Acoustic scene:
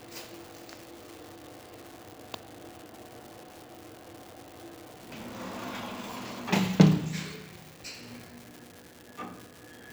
elevator